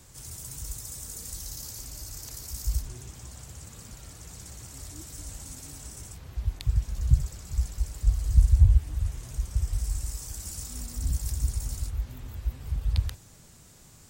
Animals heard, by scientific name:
Chorthippus biguttulus